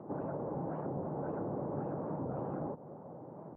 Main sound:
slide rail